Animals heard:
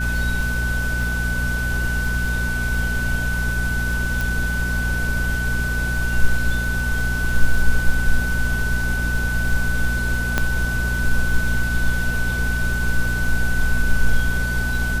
Hermit Thrush